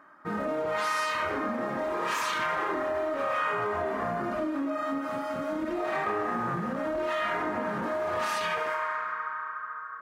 OHC 499 - Experimental Synth
Granular Synth Experimental Beat Noise
Beat, Experimental, Granular, Noise, Synth